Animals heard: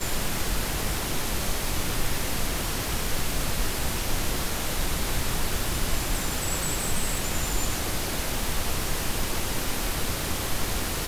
Golden-crowned Kinglet